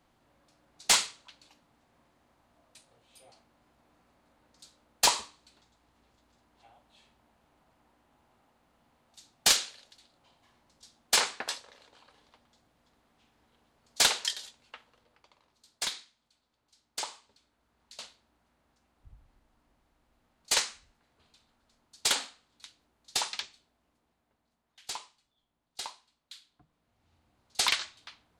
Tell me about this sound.
Shooting a raquetball with the 15XT recorded with DS-40.